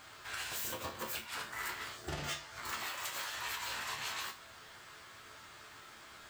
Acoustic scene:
kitchen